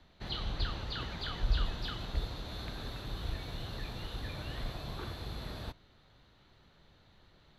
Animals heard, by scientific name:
Neocicada hieroglyphica